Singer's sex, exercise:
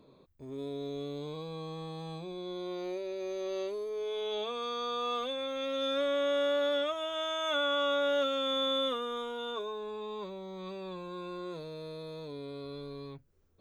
male, scales